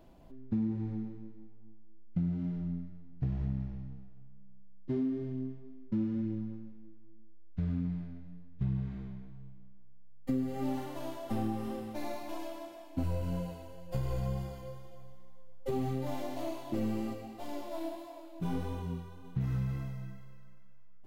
Crystal Caves (Loop)
cold, loop, keyboard, game, keys